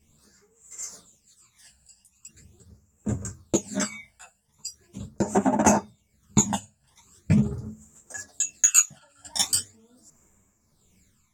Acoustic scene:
kitchen